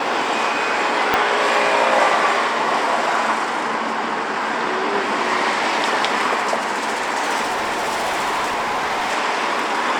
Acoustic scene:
street